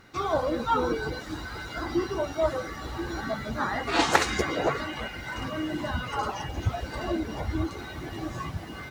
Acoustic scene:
residential area